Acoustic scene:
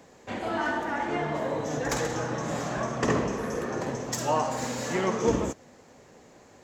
cafe